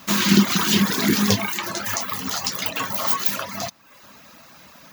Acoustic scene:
restroom